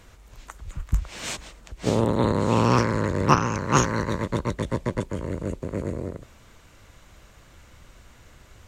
horny cat
A female cat in heat, acting crazy
be-at-in-on-heat, cat, cat-sound, crazy-cat, female-cat, female-cat-in-heat